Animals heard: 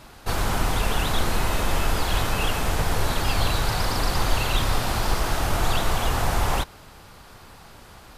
Black-throated Blue Warbler, Red-breasted Nuthatch, Red-eyed Vireo